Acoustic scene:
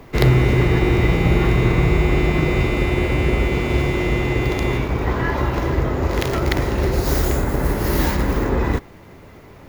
residential area